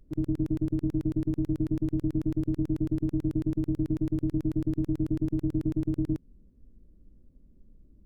Video game medium text blip.